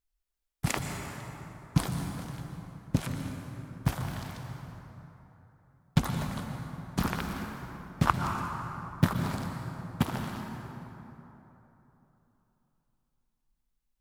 Footsteps Boots Gritty Ground (Gravel)
Footsteps (boots) on gritty ground (Gravel): Walk (x5) // Run (x5)
Gear : Tascam DR-05